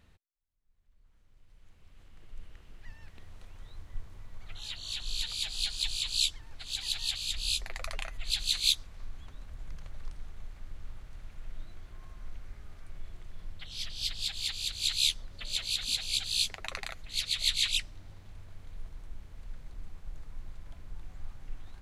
St. Marks NWR Boat-tailed Grackle
A Boat-Tailed Grackle in a Palm Tree near a small boat marina in St. Mark's National Wildlife Refuge, Florida. There are some sounds of human activity in the background.
bird, florida, marina